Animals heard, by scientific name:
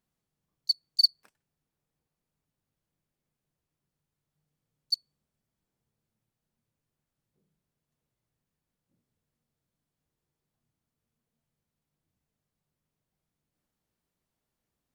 Gryllus bimaculatus